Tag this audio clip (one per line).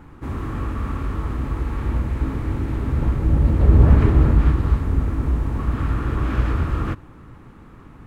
storm
ambience
window
room
Wind